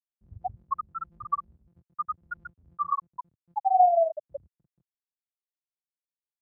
fire truck short good w horn
New York City firetruck with sirens and horns in traffic.
FDNY, firetruck, horns, siren